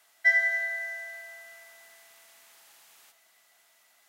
one-shot music box tone, recorded by ZOOM H2, separated and normalized
bell, box, music